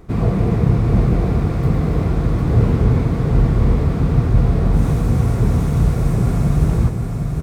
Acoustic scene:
subway